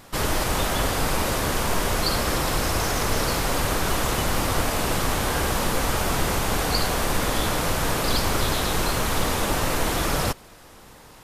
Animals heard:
Dark-eyed Junco, Dusky Flycatcher